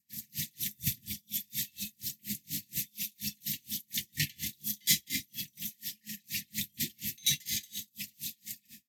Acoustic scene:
kitchen